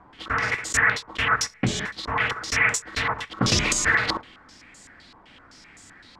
Breakcorey loops recorded around 270 Miles Per Hour. Took a few
breakbeats into Zero X beat creator and exported each piece (slice it